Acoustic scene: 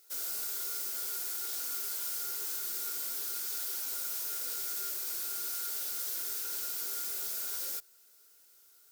restroom